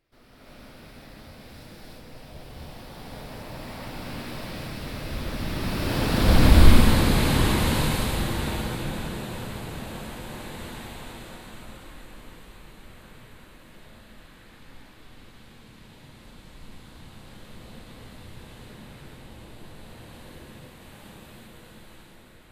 porto 19-05-14 quiet to moderate waves on rock beach closer recording
Quiet day, close recording of the breaking waves.
atlantic, beach, binaural, field-recording, ocean, rock, sand, sea, sea-side, spring, storm, surf, tide, water, wave, waves, wind